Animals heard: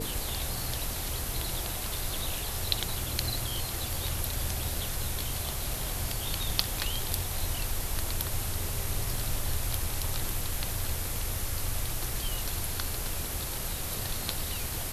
Eurasian Skylark